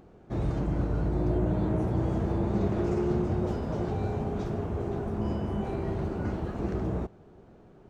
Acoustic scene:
bus